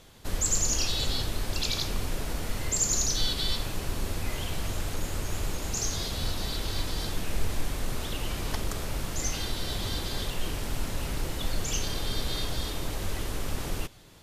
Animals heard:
Black-and-white Warbler, Black-capped Chickadee, Red-eyed Vireo